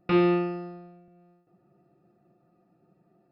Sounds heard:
piano, keyboard (musical), musical instrument, music